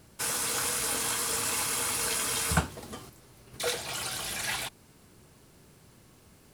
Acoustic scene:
kitchen